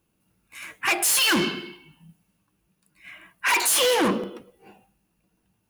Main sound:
sneeze